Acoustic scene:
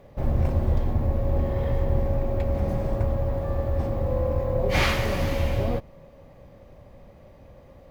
bus